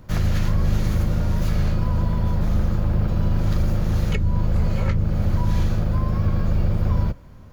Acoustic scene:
car